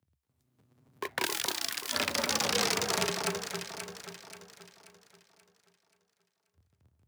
Toy accordeon Tube
A dollar store rubber accordeon plastic toy
Rode ntg2